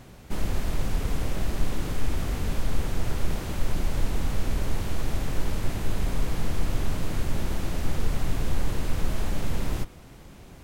BROWN NOISE-10s
Soft, dual-channel brown noise with a negligible delay between channels. Generated in Audition.
brown-noise, generated, ab, static, soft, noise, glitch, fx, electronic, hi-fi, digital, brown, lo-fi